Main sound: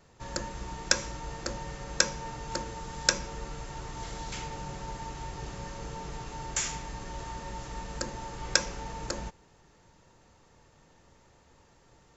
valve